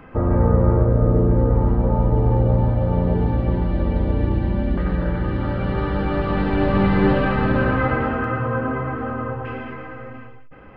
Layered pads for your sampler.Ambient, lounge, downbeat, electronica, chillout.Tempo aprox :90 bpm